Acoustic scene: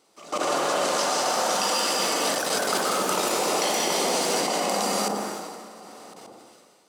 restaurant